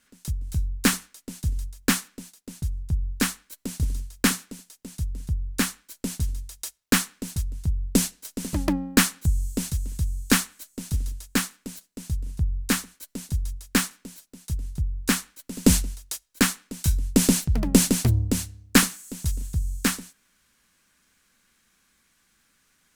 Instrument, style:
drum kit, latin